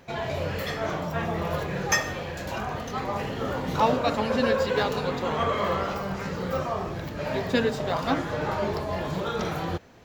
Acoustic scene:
restaurant